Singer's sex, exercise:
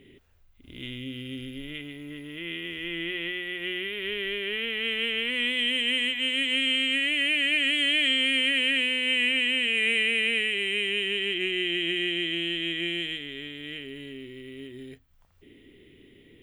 male, scales